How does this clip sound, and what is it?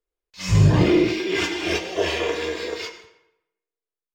Monster Roar 11
monster roar scream villain horror
horror, monster, roar, scream, villain